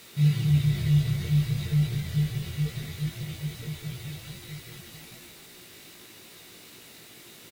Dist Chr A&D 5th fret
A (5th) string 5th fret, and the D (4th) string 5th fret. Down strum.
chords, distorted, distorted-guitar, distortion, guitar, guitar-chords, rhythm, rhythm-guitar